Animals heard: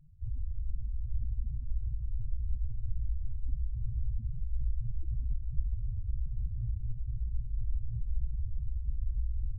American Goldfinch, Red-eyed Vireo